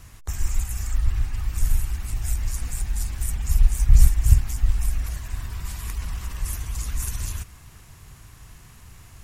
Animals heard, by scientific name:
Chorthippus brunneus